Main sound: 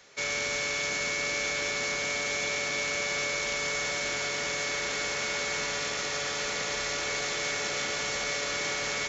pump